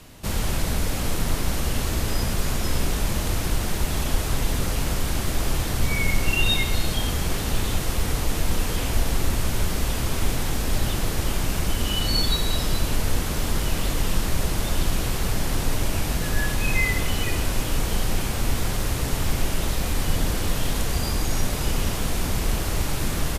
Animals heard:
Hermit Thrush